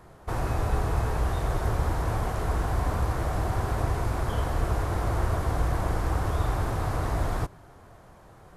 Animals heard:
Tufted Titmouse, unidentified bird